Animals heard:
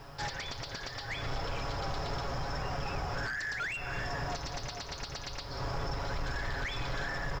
Slate-colored Boubou